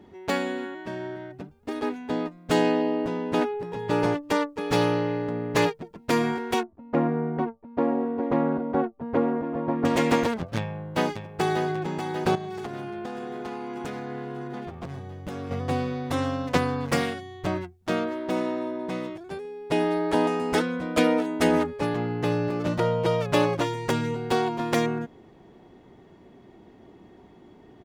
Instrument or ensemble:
acoustic guitar